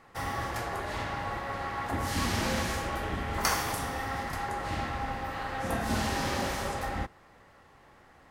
The Crossley Gas Engine turning down
Sound from the Crossley Gas Engine while turning down. The engine is located at the Kelham Island Museum in Sheffield. Recorded on May 27, 2018, with a Zoom H1 Handy Recorder.
industrial, engine, gas